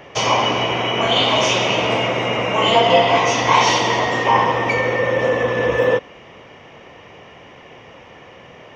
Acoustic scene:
subway station